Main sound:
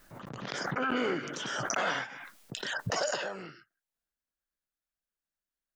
throat clearing